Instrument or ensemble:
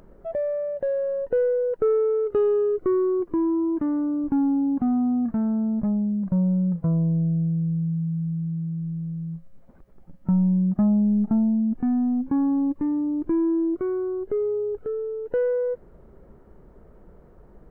electric guitar